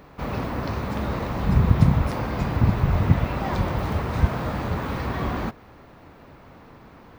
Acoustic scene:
residential area